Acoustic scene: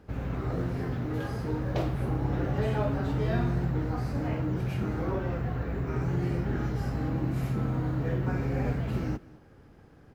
cafe